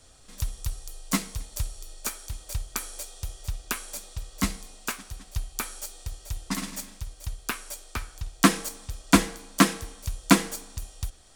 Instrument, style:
drum kit, latin